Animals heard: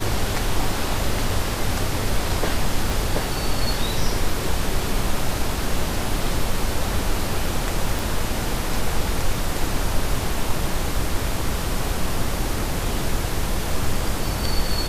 Black-throated Green Warbler